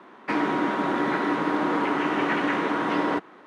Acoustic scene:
park